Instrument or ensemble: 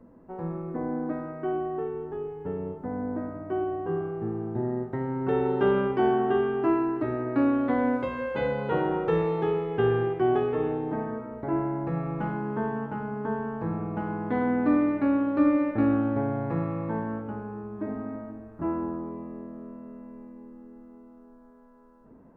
solo piano